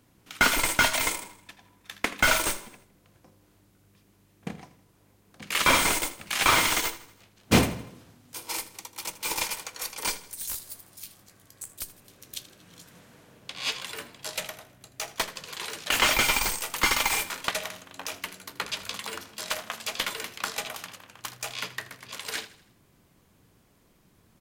Peliautomaatti, Pajatso / Old slot machine, game, Bajazzo, playing sounds, wins, coins fall into a metal cup, coins tinkle
Peliä. Välillä voittoja, kolikot kilahtavat kaukaloon, rahan kilinää.
Paikka/Place: Suomi / Finland / Vihti
Aika/Date: 29.11.1977
Uhkapeli, Coin, Kolikot, Arcade-game, Gambling, Laite, Device, Machine, Raha-automaatti, Yleisradio, Automaatti, Peli, Suomi, Raha, Yle, Finland, Soundfx, Laitteet, Slot-machine, Game, Finnish-Broadcasting-Company, Tehosteet, Gamble, Field-Recording, Pelaaminen, Rahapeli, Money